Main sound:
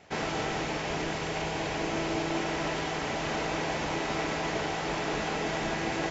fan